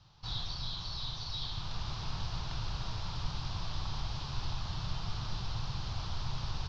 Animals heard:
Ovenbird